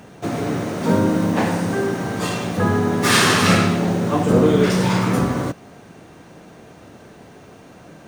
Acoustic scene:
cafe